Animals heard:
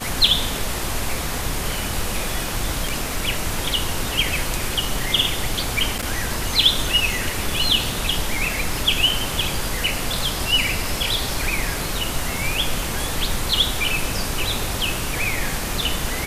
Black-headed Grosbeak, Hermit Warbler, Orange-crowned Warbler